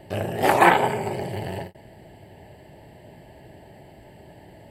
Goblin Scream
Goblin monster attacking, threatening the RPG player character in a video game sound effect.
freedink, dog, bark, role-playing, goblin, game, rpg, angry, scream, enemy, snarling, video-game, aggressive, beast, growl, barking, creepy, growling, monster, roar, dink, snarl